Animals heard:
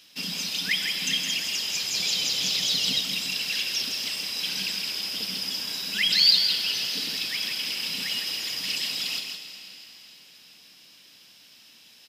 Pale White-eye